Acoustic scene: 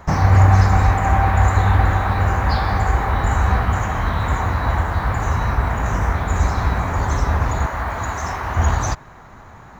park